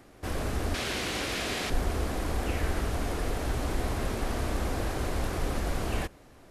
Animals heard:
Veery